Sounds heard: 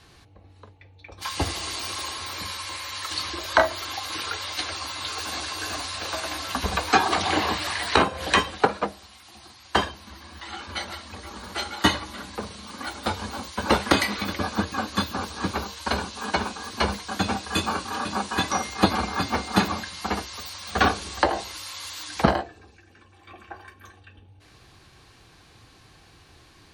bell ringing, cutlery dishes, phone ringing, running water